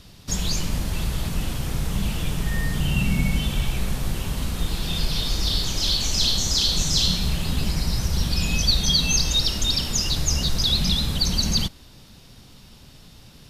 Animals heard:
Chestnut-sided Warbler, Hermit Thrush, Indigo Bunting, Ovenbird, Red-eyed Vireo